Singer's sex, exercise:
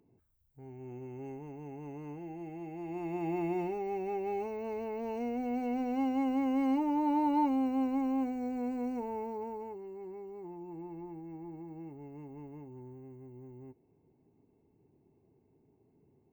male, scales